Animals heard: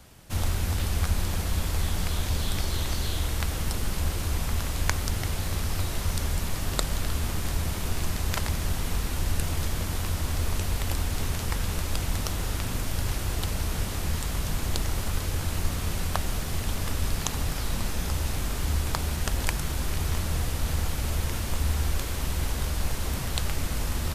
Black-throated Blue Warbler, Ovenbird